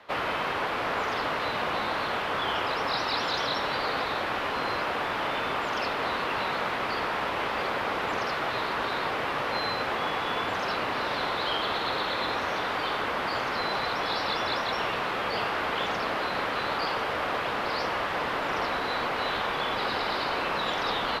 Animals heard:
Dusky Flycatcher, MacGillivray's Warbler, Mountain Chickadee, Red-breasted Nuthatch, Spotted Towhee